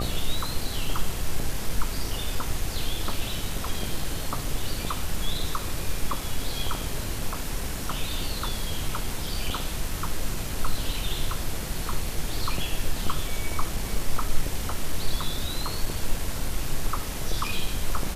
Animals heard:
Blue Jay, Blue-headed Vireo, Eastern Wood pewee, Red-eyed Vireo, Unknown Mammal